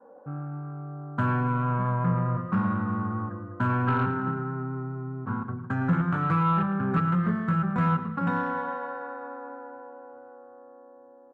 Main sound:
guitar